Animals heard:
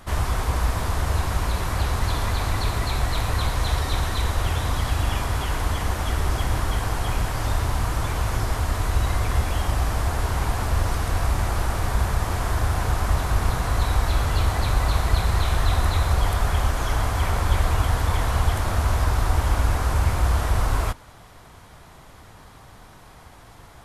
Northern Cardinal